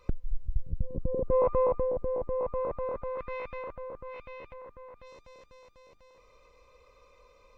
Moog laughing
moog, voyager